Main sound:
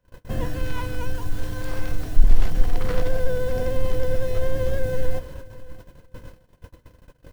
mosquito